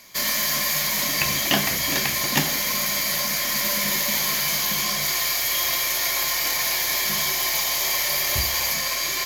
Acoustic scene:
restroom